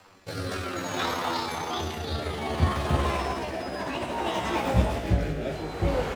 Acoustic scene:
subway station